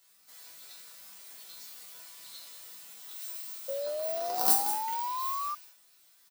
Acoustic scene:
park